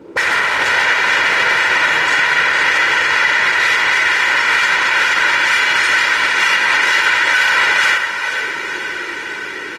Long sound of the passing train.Recorded in the vicinity of the train under the bridge. On top of the bridge, sounds of the city, cars and trams.